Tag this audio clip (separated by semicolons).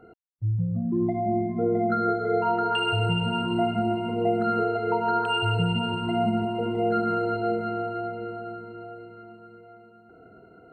Sequence; Synth; Doepfer-Dark-Time; Analog